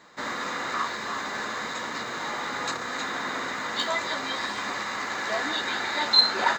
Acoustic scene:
bus